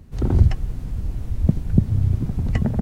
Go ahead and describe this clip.
Noise of making comfortable in car seats.